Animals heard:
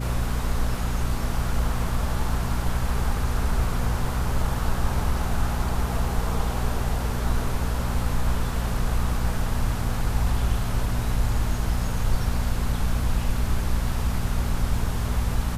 Brown Creeper